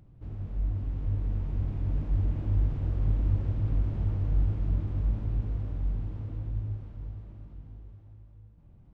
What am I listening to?
Bass Rumbler
Low bassy pad with an ominous feel.
dark, dirge, edison, pad, single-hit